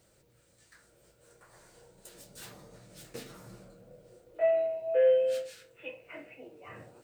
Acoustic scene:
elevator